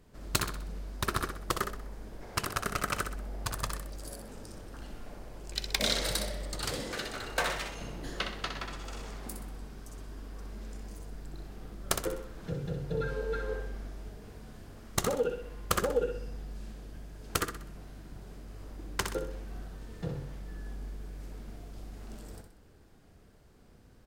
Clean and direct sounds of Slots` buttons and some game sfx. Just a little background noise.
This recording was made in Manchester Airport, UK as a part of my project for Location Sound module in Leeds Beckett University.
arcade, clean, gamble, game, games, penny